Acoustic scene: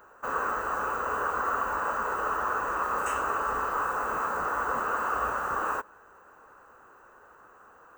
elevator